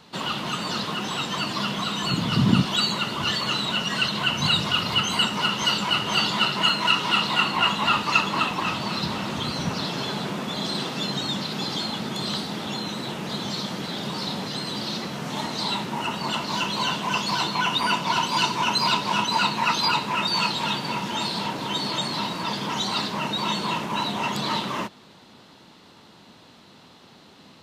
Morning Birds & seagulls
Recorded outside Hotel Valencia in La Jolla, California. There are birds and seagulls flying about, making various sounds.
ambiance, birds, bird, morning, birdsong, atmosphere, seagulls